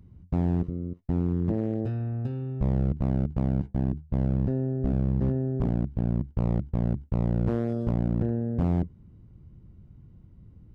Song3 BASS Fa 4:4 80bpms
80, Bass, Chord, Fa, HearHear, beat, blues, bpm, loop, rythm